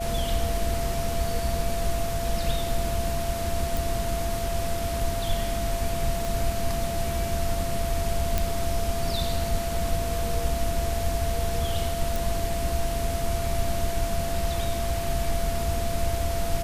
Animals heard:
Black-throated Green Warbler, Blue-headed Vireo